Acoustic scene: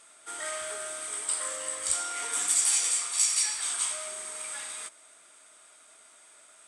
cafe